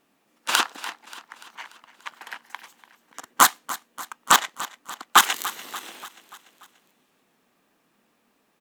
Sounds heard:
fire